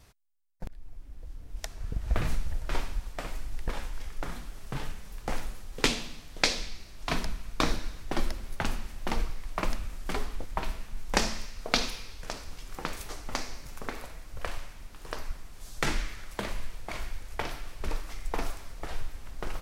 This is a percussive sound produced when down stairs. This sound was recorded in the library of UPF.
down, campus-upf, UPF-CS13, downstairs